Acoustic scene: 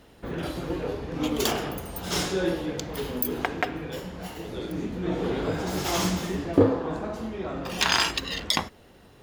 restaurant